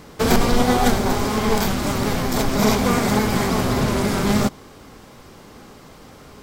bees - a lot of them
The entrance hole of our bee hive. Quite busy bees, collecting pollen, at this special moment from the balsam near the fish ponds.
Set the Zoom H2 in front in 360° mode.
bee, beeflight, beehive, bees, buzz, buzzing, flight, fly, insect, naute